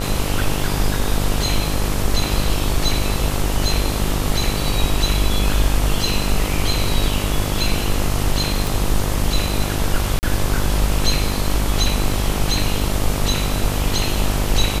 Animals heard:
American Robin, Black-capped Chickadee, Scarlet Tanager